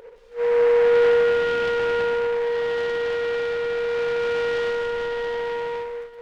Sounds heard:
wind instrument and woodwind instrument, musical instrument, music